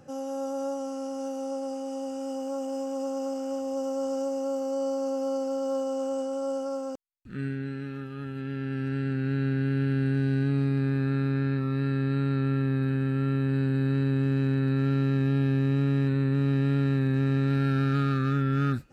Two sustained voice samples I subsequently pitch shifted and layered for an ambient work (to achieve an 80's choir pad effect). The key is ALMOST in middle C, but slightly off...because I can't sing. The second, lower voice sample was recorded extremely close to the mic to achieve clipping; I wanted to get a buzzy, boomy sound out of it.